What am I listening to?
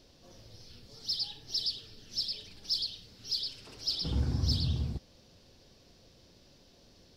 bird ambiance with motorcycle
field recording with lots of birds @ a village in Spain.
4th recording in a group of seven.